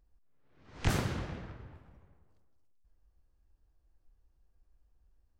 explosion low fuse 1
Explosion with short "fuse" before the bang.(lower pitch) Made of multiple firework-recordings.
burst, eruption